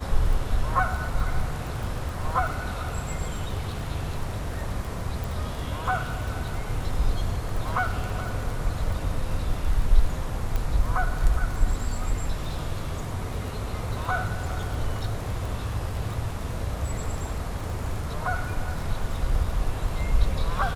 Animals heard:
Black-capped Chickadee, Canada Goose, Red-winged Blackbird